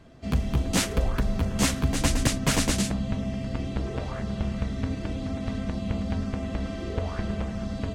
Cazanova Squirt
Cazanova is squirting in all directions, what could I do? Garageband mix
ambient, dance, electro, loop, music, romantic, soundtrack, space, synth, techno, trance